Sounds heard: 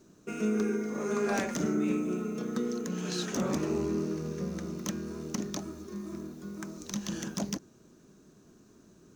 acoustic guitar, guitar, plucked string instrument, musical instrument, music